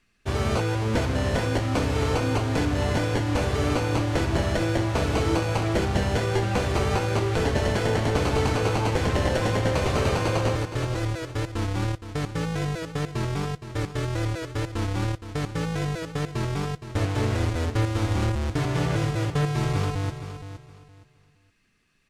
Retro arcade music #5
You can use this loop for any of your needs. Enjoy. Created in JummBox/BeepBox.
chiptune, sample, game, background, soundtrack, ost, arcade, electro, music, atmosphere, rhythmic, melody